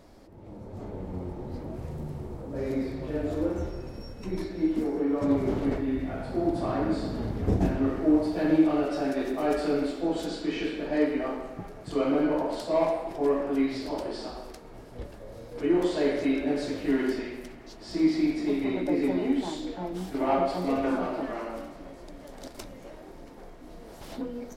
130405 london victoriatubestation traininterior
interior atmo of train leaving the victoria tube station in london, heading to green park.
recorded with a zoom h-2, mics set to 90° dispersion.
underground, london, train, tube, station, field-recording, transport, public, commuter